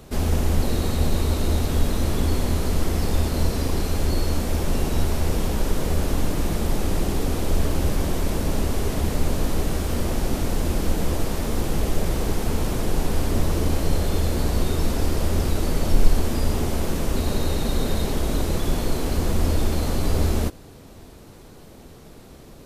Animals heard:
Hermit Thrush, Winter Wren